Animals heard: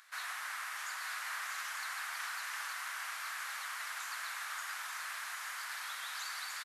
American Goldfinch, Northern Cardinal